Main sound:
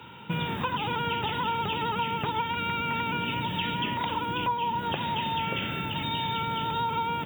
mosquito